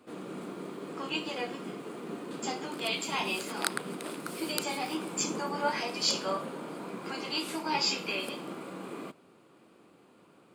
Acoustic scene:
subway